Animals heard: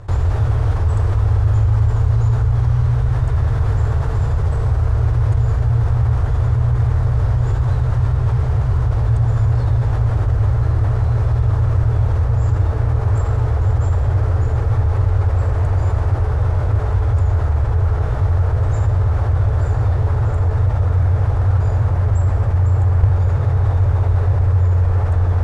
Black-capped Chickadee